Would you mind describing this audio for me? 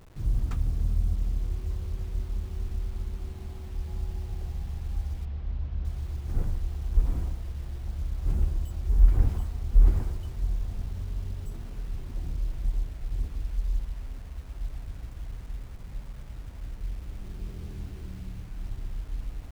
Tourist Bus Internal 02
Bus, Internal, Tourist